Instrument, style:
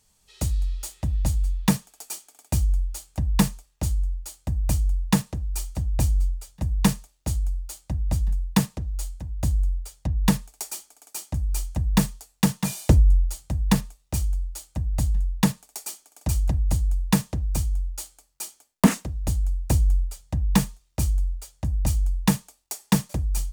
drum kit, hiphop